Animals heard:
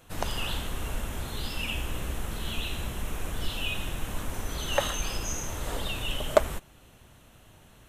Black-throated Green Warbler, Red-eyed Vireo